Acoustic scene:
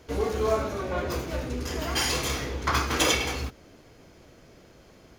restaurant